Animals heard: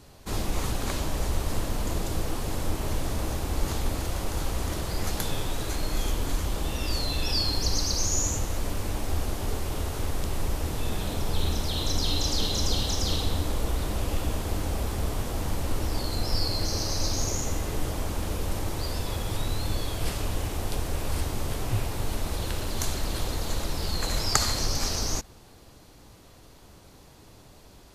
Black-throated Blue Warbler, Blue Jay, Eastern Wood pewee, Ovenbird